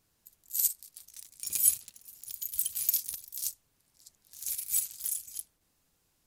Keys noises recorded with an AKG 414 through Apogee Duet.
keys, key, door, unlock, noises, lock